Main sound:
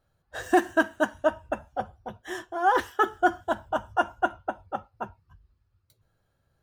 laughter